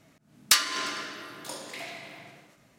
Pebble hits metal, then falls in water. Primo EM172 capsules inside widscreens, FEL Microphone Amplifier BMA2, PCM-M10 recorder. Recorded inside an old cistern of the Regina Castle (Badajoz Province, S Spain)
basement, cave, cistern, dungeon, echo, field-recording, reecho, reverb, reverberation, tunnel, underground, water